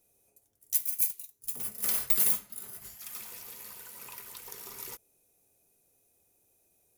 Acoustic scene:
kitchen